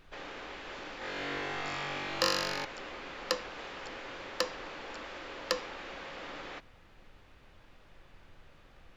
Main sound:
valve